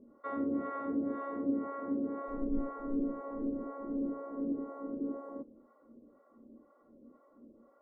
Dflat augment
Another shimmering drone-like loop
disturbed, drone, loop, soft